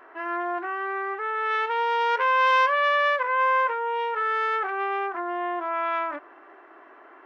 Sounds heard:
trumpet, brass instrument, musical instrument, music